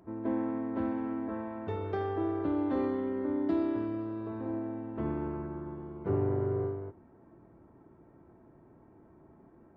Original live home recording. I recorded this sample using Ableton grand piano midi sound and playing my CME midi keyboard, was not using any additional tracks. The chords were improvised and not rehearsed, no sheet music was used (it is all from my mind!) so such sound would sound great when chopped up and used in various different tracks, you can use some chords or just one, cut out the notes you like. My piano was inspired by pop, rnb and rock music, but I was classically trained. Now I play improvisations and write my own songs, if you want more sounds like this please send me a message:)